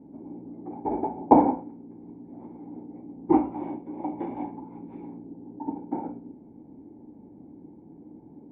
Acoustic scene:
kitchen